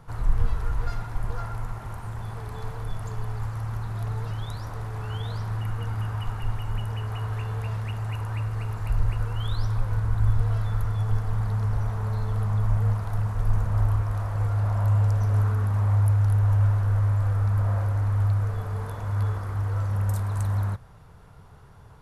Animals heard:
Canada Goose, Northern Cardinal, Song Sparrow